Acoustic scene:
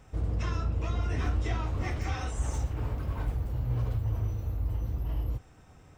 bus